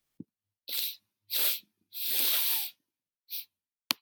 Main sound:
sniff